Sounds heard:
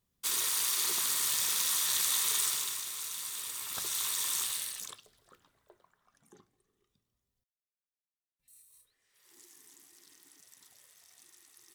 sink (filling or washing), water tap and faucet, liquid, domestic sounds and home sounds